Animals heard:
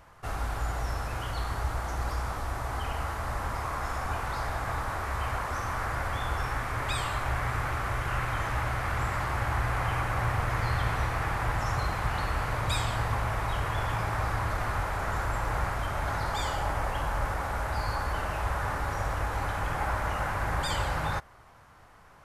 Gray Catbird, Yellow-bellied Sapsucker